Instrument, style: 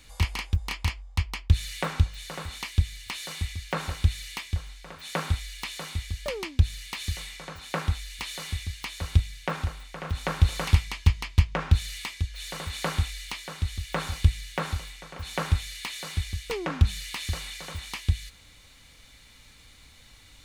drum kit, afrobeat